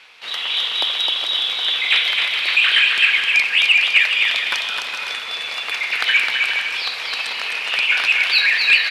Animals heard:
Omao, Red-billed Leiothrix